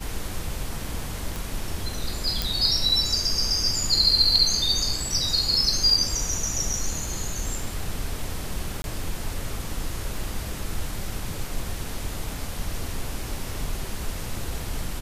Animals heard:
Black-throated Green Warbler, Winter Wren